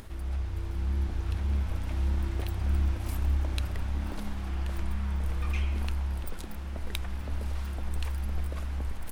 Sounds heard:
car, motor vehicle (road), vehicle